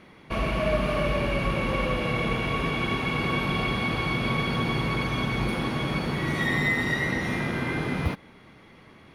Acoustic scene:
subway station